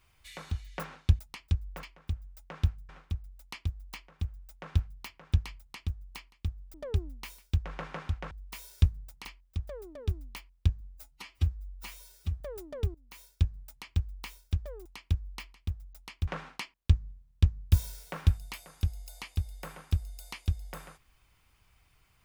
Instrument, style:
drum kit, afrocuban